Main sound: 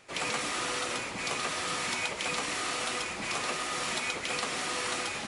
sewing machine